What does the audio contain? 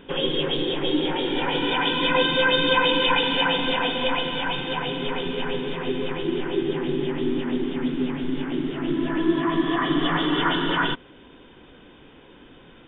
This Sound is called HEE, HEE HEE HA. WOWWW because I said that and made it all weird, its perfect if u want to use it in an alien movie.